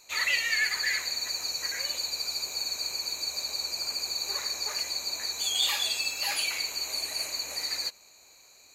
Flying Fox 1
A colony of Flying Foxes jostle for position one night, in the trees at Palm Cove (Queensland, Australia). Pteropus conspicillatus also known as the Spectacled Fruit Bat, lives in Australia's north-eastern west regions of Queensland. It is also found in New Guinea and nearby islands.
Recording chain: Panasonic WM61-A home made binaural mics - Edirol R09HR recorder.